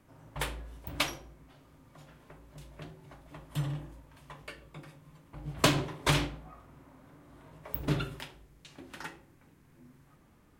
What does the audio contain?
window-close01
Sound of my bathroom's window being closed and locked. Recorded with a Zoom H4n portable recorder.